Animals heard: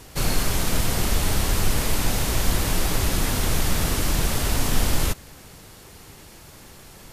Black-throated Green Warbler